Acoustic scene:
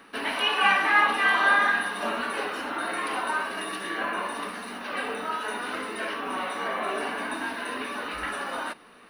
cafe